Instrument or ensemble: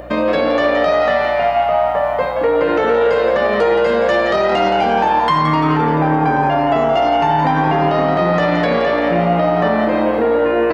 solo piano